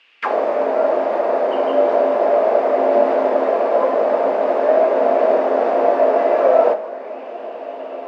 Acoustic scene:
street